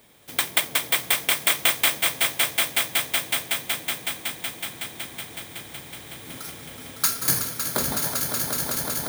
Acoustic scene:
kitchen